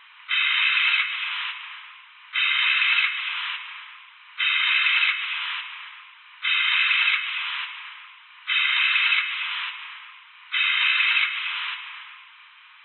A foley of someone breathing through a respirator or gas mask at 40 breaths per minute